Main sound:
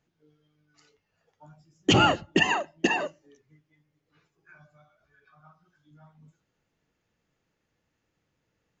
cough